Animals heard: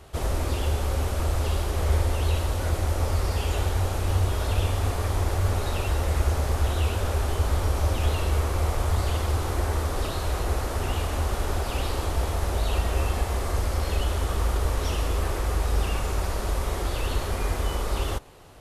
Red-eyed Vireo